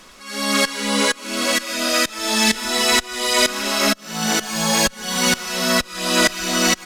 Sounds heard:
keyboard (musical), musical instrument, music